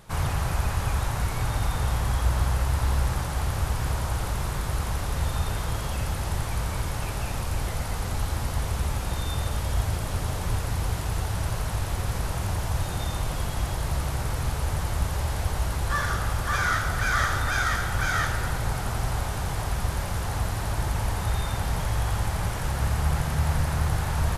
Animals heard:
American Crow, Black-capped Chickadee